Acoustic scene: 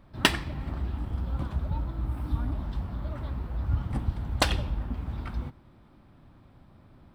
park